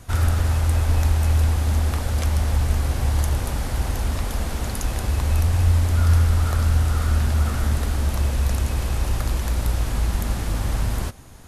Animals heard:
American Crow, Tufted Titmouse